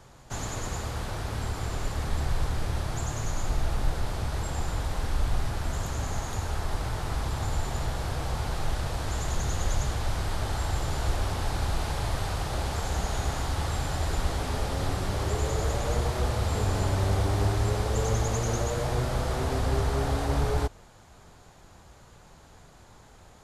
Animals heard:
Black-capped Chickadee